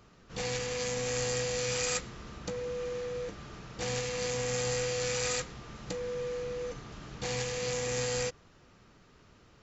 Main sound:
slide rail